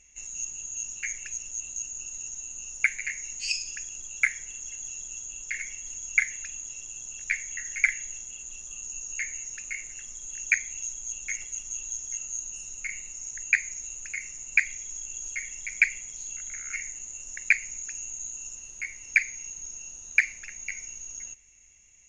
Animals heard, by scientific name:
Dendropsophus minutus, Leptodactylus podicipinus, Pithecopus azureus